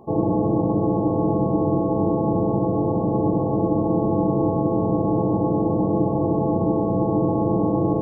BeeOne Loop 20130528-143208
Mad Loop made with our BeeOne software.
For Attributon use: "made with HSE BeeOne"
Request more specific loops (PM or e-mail)
electronic, ambient, experimental, background, loop